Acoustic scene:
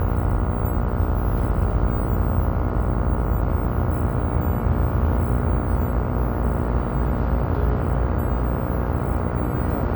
bus